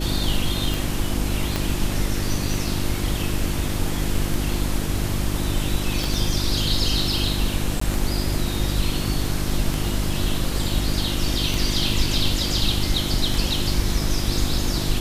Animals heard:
Chestnut-sided Warbler, Eastern Wood pewee, Mourning Warbler, Ovenbird, Red-eyed Vireo, Veery